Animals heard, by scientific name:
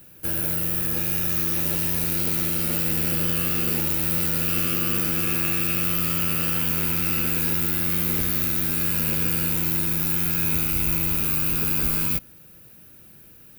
Roeseliana roeselii